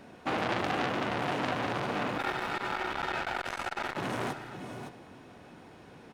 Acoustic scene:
subway station